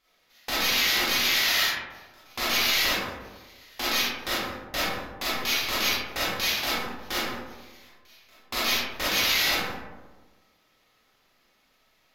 While fooling around with the Beat Repeat plugin in Ableton one day, I noticed it would do this cool rhythmic decrescendo whenever I would hit "Repeat".
But not when I would export! So I just kept messing around with a simple hi-hat loop with Audacity running in the background.
I've cut down and sampled this recording many times, think it's time I let it go to see what the Internet can do with it ;)